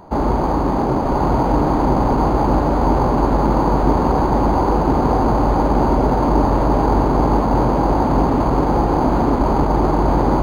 AUH Inflight ambience HPON
Etihad Airways - BOEING 777-300ER Business Class Cabin - In-flight ambience 2 minutes duration during a quiet time.
Stereo recording, LOW frequencies filtered (High-pass). Edirol R09HR with Sound Professionals Binaural mics positioned on blanket over lap.